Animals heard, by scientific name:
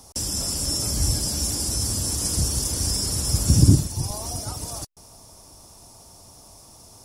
Thopha saccata